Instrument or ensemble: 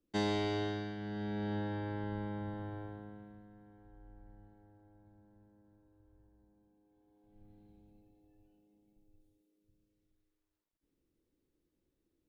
harpsichord